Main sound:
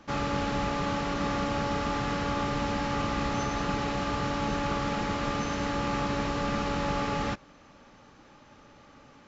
fan